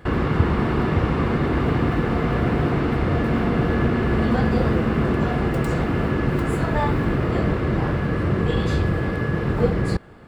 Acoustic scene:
subway